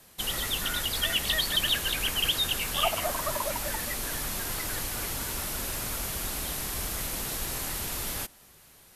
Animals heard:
Erckel's Francolin, House Finch, Wild Turkey